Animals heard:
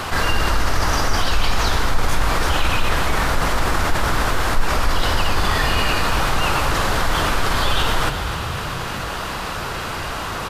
Chestnut-sided Warbler, Pine Warbler, Red-eyed Vireo, Wood Thrush